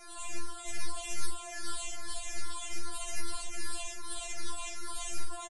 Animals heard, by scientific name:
Pholidoptera griseoaptera